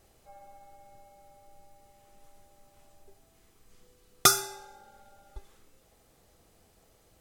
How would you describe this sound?
This is a metal bowl being tapped, scrapped, and hit.